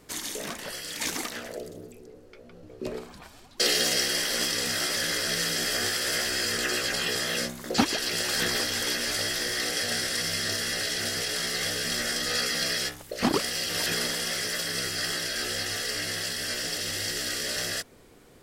Recording of a Russian water pump, still used as the water supply for my friend's dacha where I was recently on holiday.
Unprocessed, recorded with a Zoom H2.
metallic, water, pump